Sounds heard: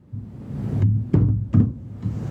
keyboard typing